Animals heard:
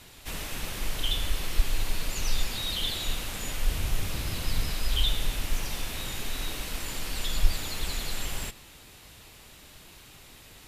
Golden-crowned Kinglet, Mountain Chickadee, Western Tanager, Yellow-rumped Warbler